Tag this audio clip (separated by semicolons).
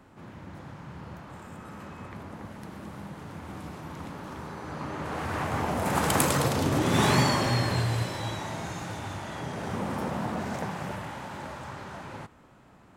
CMU; Carnegie-Mellon-University; Pittsburgh; beep; boop; bus; crossing; field-recording; intersection; outdoors; signal; street; traffic; voices